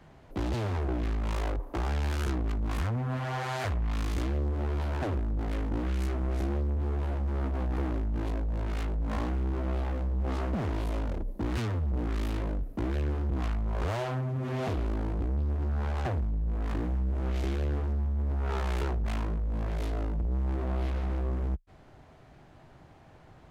Bass Am 174BPM
NOTE: AUDIO MAY NOT SOUND OF GOOD QUALITY IN PREVIEW
I'd recommend to splice things up a bit by slicing it into pieces & arranging them into something new.
Loop, Synthesis, Drum, Bass, EDM